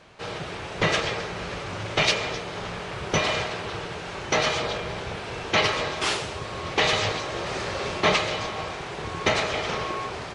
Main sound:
hammer